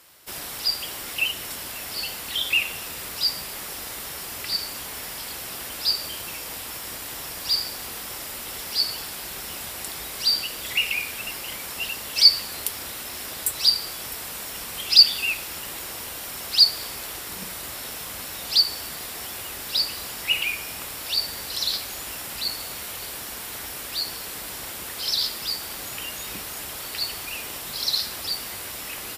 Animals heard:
African Pied Wagtail, Brimstone Canary, Common Bulbul